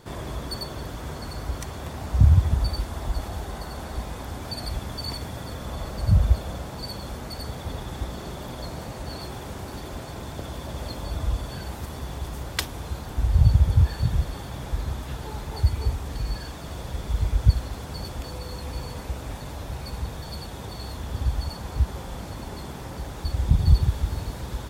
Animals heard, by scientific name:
Ornebius aperta